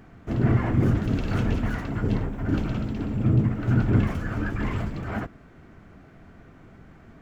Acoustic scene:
bus